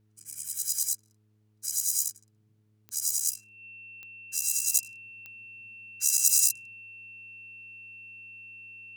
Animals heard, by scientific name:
Chorthippus jacobsi